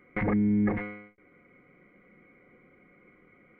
PPG 021 Fretless LeadSynth G#2
The sample is a part of the "PPG MULTISAMPLE 021 Fretless LeadSynth"
sample pack. It is a sound similar to a guitar sound, with some
simulated fretnoise at the start. Usable as bass of lead sound. In the
sample pack there are 16 samples evenly spread across 5 octaves (C1
till C6). The note in the sample name (C, E or G#) does indicate the
pitch of the sound but the key on my keyboard. The sound was created on
the Waldorf PPG VSTi. After that normalising and fades where applied within Cubase SX & Wavelab.
bass, lead, multisample, ppg